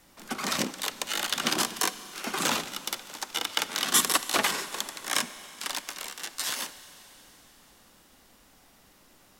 Wood-break-stress
stretch, stress, Wood, breaking, breaks